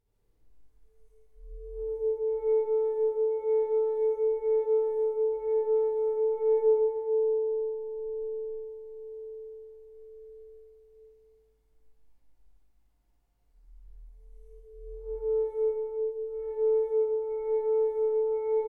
a recording of playing on a glass with a zoom recorder
crystal, glass, mystic, singing